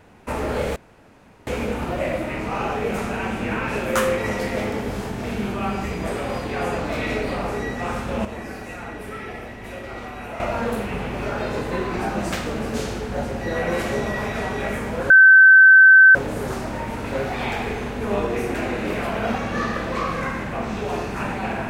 airport small waiting room light crowd kid Pasto Narino, Colombia3 plane takeoff bg start, PA voice middle
airport small waiting room light crowd kid Pasto Narino, Colombia plane takeoff bg start, PA voice middle
airport, crowd, light, room, small, waiting